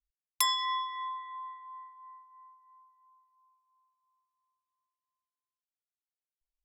Wine Glass Clink
Wine glass struck with metal spoon
clink, clinking, collide, empty, glass, ringing, toast, wine